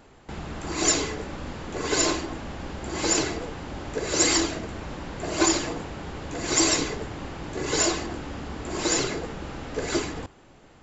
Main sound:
slide rail